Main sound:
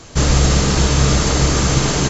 fan